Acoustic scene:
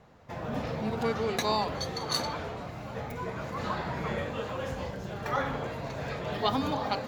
restaurant